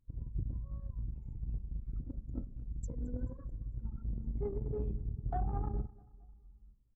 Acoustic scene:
car